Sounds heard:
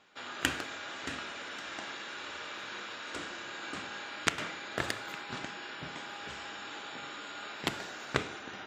footsteps, vacuum cleaner